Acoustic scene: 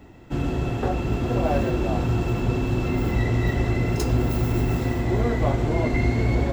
subway